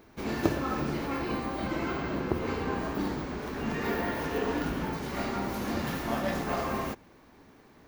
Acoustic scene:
cafe